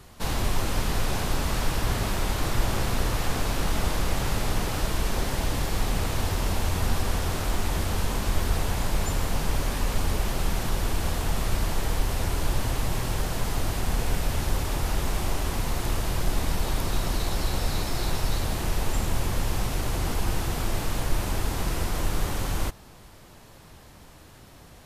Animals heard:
Ovenbird